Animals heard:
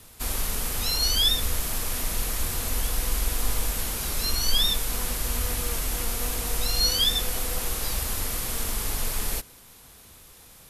Hawaii Amakihi, House Finch